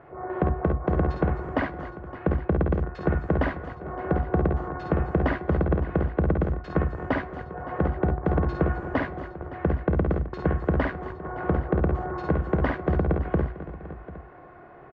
now beat synth 1
These sounds are from a new pack ive started of tracks i've worked on in 2015.
From dubstep to electro swing, full sounds or just synths and beats alone.
Have fun,
Bass, beat, Dance, Dj-Xin, Drum, Drums, EDM, Electro-funk, House, loop, Minimal, Sample, swing, Synth, Techno, Trippy, Xin